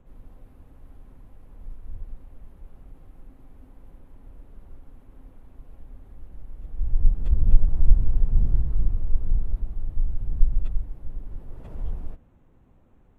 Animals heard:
Hawaii Amakihi